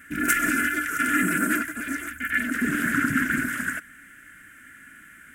This is a friend's toilet, recorded in March 2008 from Nashville, Tennessee, United States, using a Zoom h4 and a set of Cad M179 studio condensers.